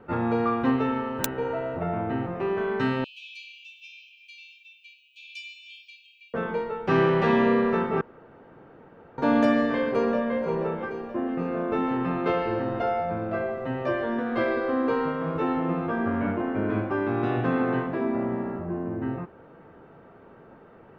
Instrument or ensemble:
solo piano